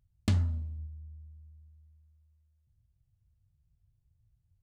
Yamaha Beech Custom Tom Low
Hard stick hit on Yamaha Beech Custom drum kit tom